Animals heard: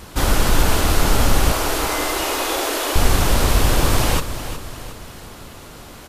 Hermit Thrush